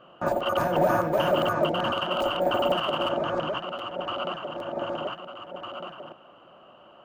Bed of shuffling static with pulses of throaty mid-lo bass purr inter spaced with randomly inserted male vocal fragment saying "and"
loud to soft
FX: